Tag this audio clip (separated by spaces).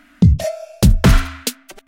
loop syncopated drum 140bpm dubstep